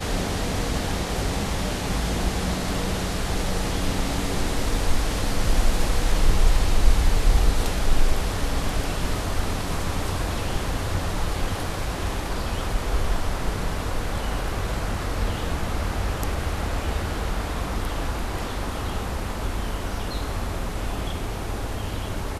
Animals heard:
Red-eyed Vireo